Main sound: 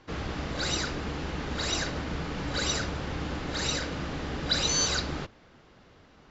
slide rail